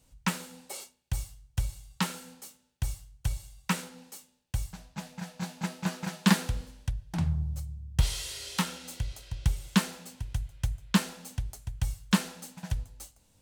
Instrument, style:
drum kit, rock